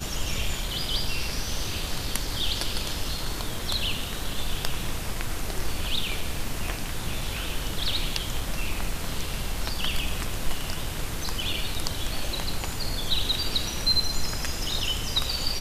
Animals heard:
Black-throated Blue Warbler, Ovenbird, Red-eyed Vireo, Winter Wren